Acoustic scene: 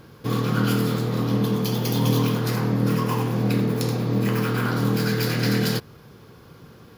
restroom